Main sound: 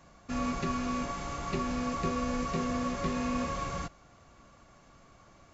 slide rail